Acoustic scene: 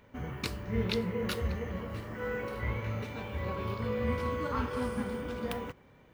park